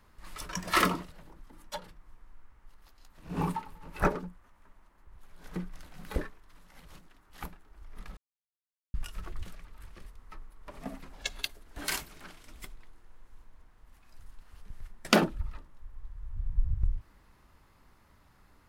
Rumbling Boards, Tools etc.
moving some tools and boards